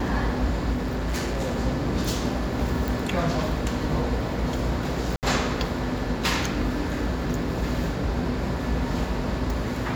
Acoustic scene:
cafe